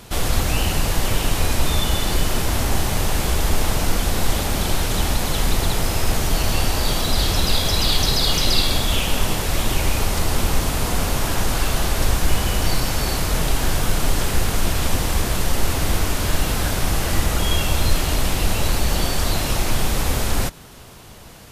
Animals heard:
Black-throated Green Warbler, Hermit Thrush, Ovenbird, Scarlet Tanager